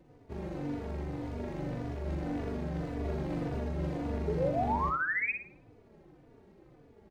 NEIGHBORS LAWNMOWER
the neighbor at 7am on a Sunday morning.
Made with an Arp Odyssey (synthesizer)